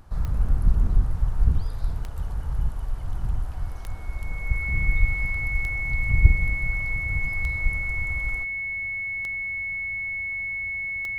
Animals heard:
Eastern Phoebe, Northern Cardinal